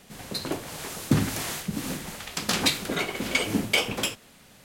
Someone knocks on the door. Someone else arrives to open the door. The two characters go inside after the door closes.
Knoc knoc -> Footstep -> Dorr opening -> Footsteps -> Door closing -> Footsteps
Ch1 : Boom (outside the apartment, on the staircase)
Ch2 : Character 1 (inside the apartment, who open and close the door)
Ch3 : Character 2 (on the staircase, who knoc the door and enter)
The sequence is repeated 3 times.